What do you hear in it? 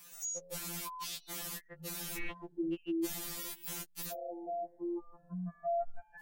homemade waveshaper test
I made a waveshaper in the JS audio language that applies random math operations to the signal. The original signal is Liteon's (of Reaper forums) Lorenz attractor synth, which is then run through the waveshaper, then that signal controls the pitch of a soundwave. Later on I waveshape the resulting soundwave but I don't think it has the best results (DC offset city). A lot of the cooler sounds/series of pitches are made by changing the number of operations on the fly, or shuffling a new set of operations for the waveshaper to use